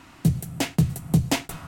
jungle1 175bpm
Catchy little drum 'n' bass beat. Enjoy!